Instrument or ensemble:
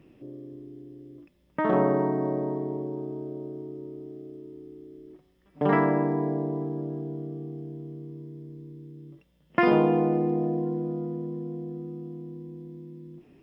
electric guitar